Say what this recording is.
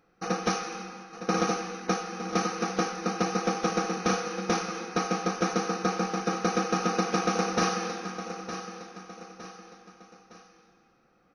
This is from my Roland TD7 electronic kit set on the reverb patch and I just played whatever came into my head. Thanks. :^)
Beat, Reverb, Snare, With